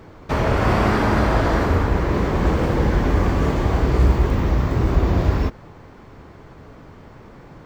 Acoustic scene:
street